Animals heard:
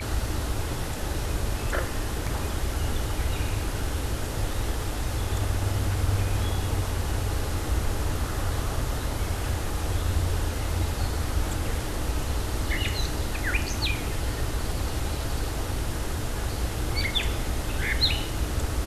Gray Catbird